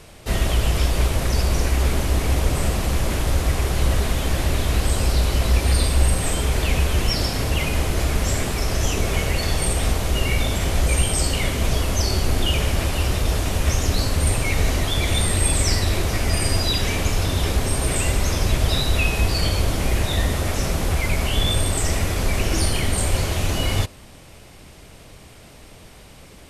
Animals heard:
Gray Catbird, Song Sparrow, unidentified bird